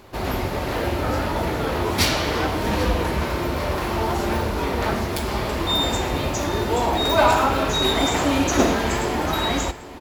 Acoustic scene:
subway station